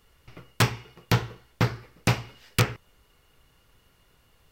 santos balon 2.5Seg 1
ball, bounce